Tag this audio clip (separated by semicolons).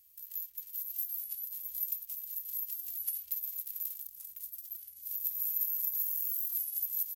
tiny; petit